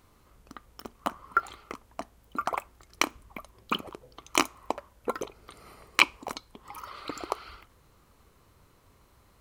slurpy sounds
floop, gush, slurp, water